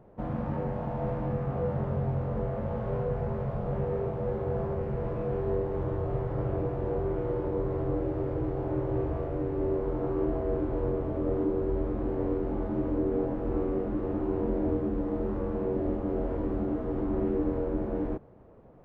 EngineRoomPipeNoise3 RiseFall Env
Steady for a while at start, middle, and end, otherwise experience a rise and fall between those, both in the tonal structure and in the filter structure. The settings are completely different from the other sounds in this series. It's low-pass filtered noise with multiple complex delays with feedback that have a harsh but stereo-correlated effect forming a soundscape with the impression of metal, pipes (large tubes), and perhaps the engines of some fictional vessel. Created with an AnalogBox circuit (AnalogBox 2.41alpha) that I put together.
abox, vessel, synthetic, tone-sweep, filter-sweep, engine, ambient, pipe, falling, tube, background, metal, rising, noise